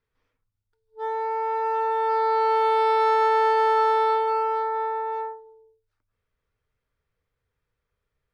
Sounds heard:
wind instrument and woodwind instrument, musical instrument, music